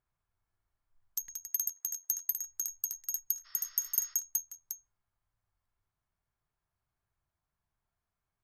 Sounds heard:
bell